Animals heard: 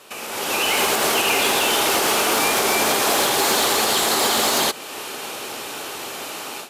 American Robin, Ovenbird, Red-eyed Vireo, Tufted Titmouse